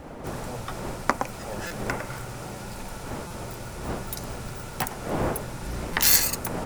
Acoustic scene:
restaurant